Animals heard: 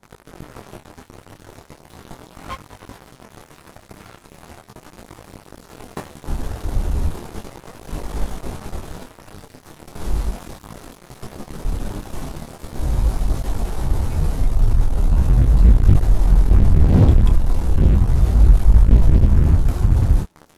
Canada Goose